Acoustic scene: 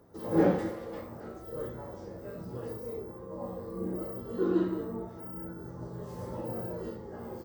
crowded indoor